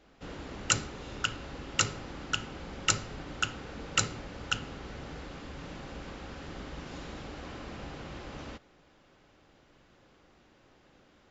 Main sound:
valve